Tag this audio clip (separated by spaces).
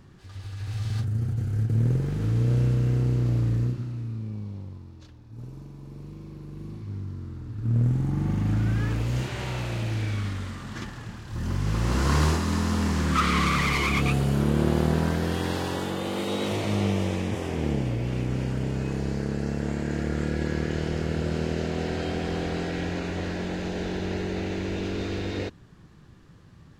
Autoilu Cars Field-Recording Finland Tehosteet Yle Yleisradio